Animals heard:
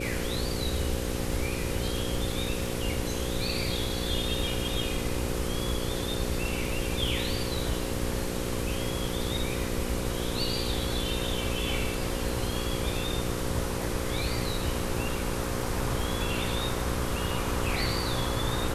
Eastern Wood-Pewee, Great Crested Flycatcher, Veery